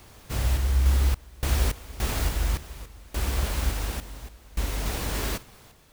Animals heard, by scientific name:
Gomphocerus sibiricus